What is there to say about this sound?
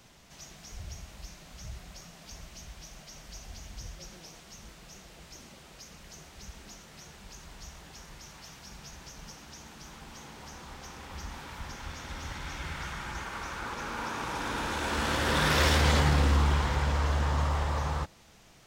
Recorded on the road descending from the Sljeme hill with iphone XS.